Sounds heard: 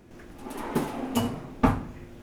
drawer open or close, domestic sounds and home sounds